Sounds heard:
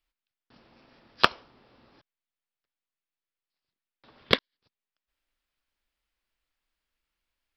telephone, alarm